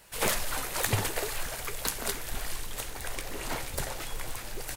POOL SWIMMING R-L
-Swimming and paddling in pool, right-to-left
paddle, paddling, pool, splash, splashing, swim, swimming, water, waves